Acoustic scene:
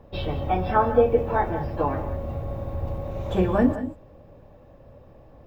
bus